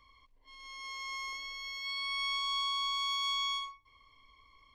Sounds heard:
bowed string instrument, musical instrument, music